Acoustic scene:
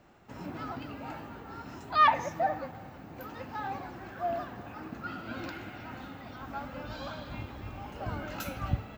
residential area